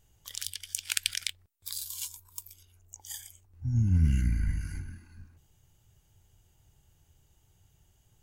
Candy Bar Crunch
Me unwrapping a candy bar and enjoying it! Effects: noise reduction, vol. envelope, and pitch bend reduction. Recorded on Conexant Smart Audio with AT2020 mic, processed on Audacity.
snack, treat, yummy, snacking, satisfied, hungry, candy-bar